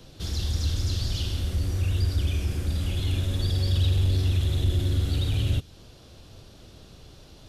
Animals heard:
Hairy Woodpecker, Ovenbird, Red-eyed Vireo